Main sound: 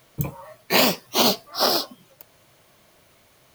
sniff